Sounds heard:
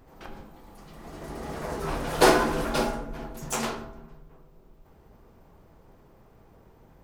sliding door, door, domestic sounds and home sounds